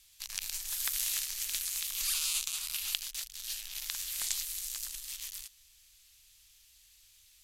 Shivering Sound 09 - Cellophane manipulated
Really unpleasant noises in this pack.
They were made for a study about sounds that creates a shiver.
Not a "psychological" but a physical one.
Interior - Stereo recording.
Tascam DAT DA-P1 recorder + AKG SE300B microphones - CK91 capsules (cardioid)
unpleasant, cellophane, shiver